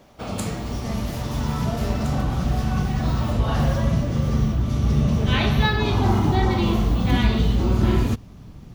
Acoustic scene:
cafe